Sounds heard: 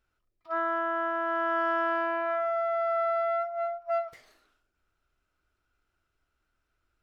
wind instrument and woodwind instrument, musical instrument, music